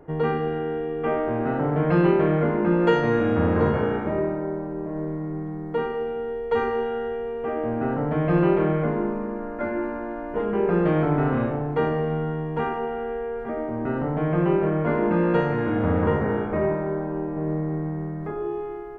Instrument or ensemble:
solo piano